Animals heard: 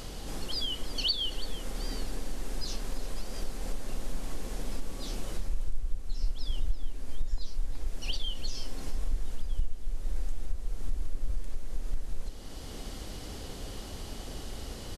Hawaii Amakihi